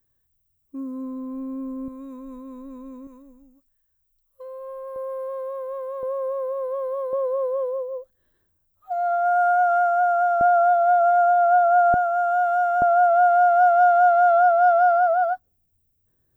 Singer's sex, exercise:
female, long tones